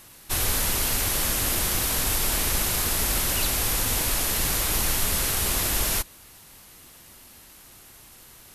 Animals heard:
House Finch